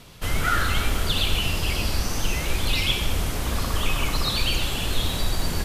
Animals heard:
American Crow, Black-throated Blue Warbler, Downy Woodpecker, Eastern Wood pewee, Red-eyed Vireo, Tufted Titmouse